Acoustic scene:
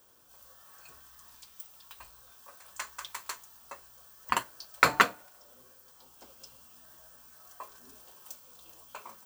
kitchen